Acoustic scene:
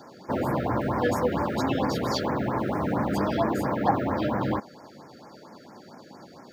car